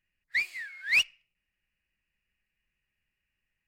A whistle sound effect
lady, woot, wolf, whistle, hey, there